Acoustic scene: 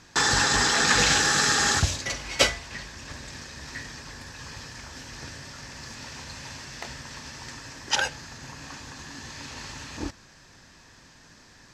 kitchen